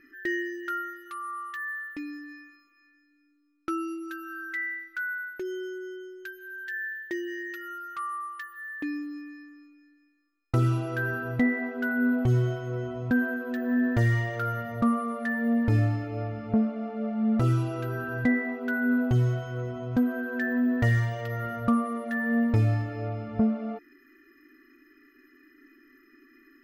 salade de saison
8 bar gloomy, miserable, and morose loop (70 bpm) with some hope and promise. Pitful music with glokenspiel (or vibraphone or maybe something else) and synth.